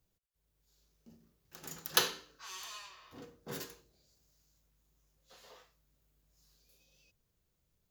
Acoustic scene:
kitchen